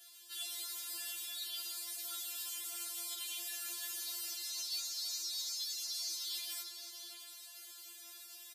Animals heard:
American Crow, Ovenbird, Red-eyed Vireo